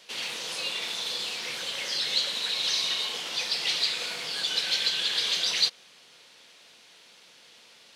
20090501.morning.chorus.02
birds singing in the morning (10:00 am) near Carcabuey, S Spain. Swallow, Starling, Blackbird, House sparrow among others. Murmur of running water in background and occasional passing cars. Sennheiser MKH60 + MKH30 into Shure FP24 preamp, Edirol R09 recorder. Decoded to mid-side stereo with free Voxengo VST plugin